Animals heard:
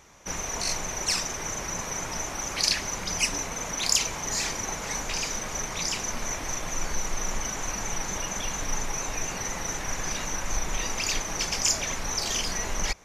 White-browed Sparrow-Weaver